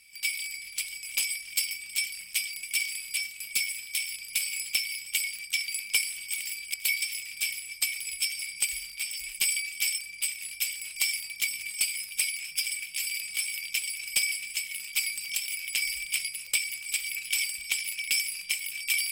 The Bells of Santa Claus
A simple recording of Santa Claus jingling his bells. It was recorded using Audacity and a Yeti microphone.
It can be looped easily, and would go well as background ambience to any type of Christmas project you may have on the go.